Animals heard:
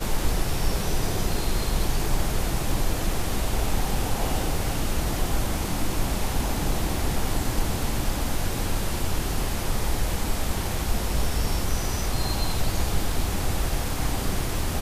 Black-throated Green Warbler